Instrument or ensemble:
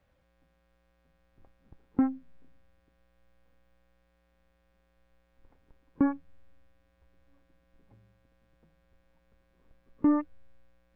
electric guitar